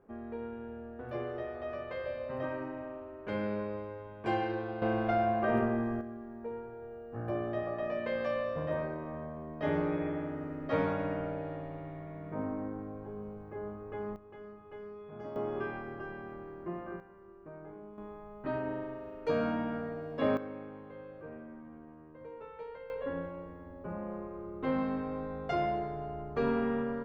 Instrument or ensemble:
solo piano